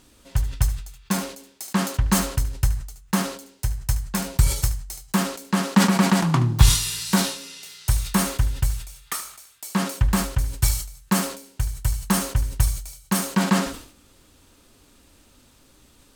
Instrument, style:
drum kit, rock